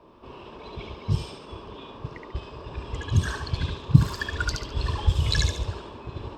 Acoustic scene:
park